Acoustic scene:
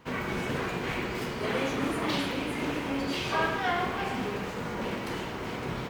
subway station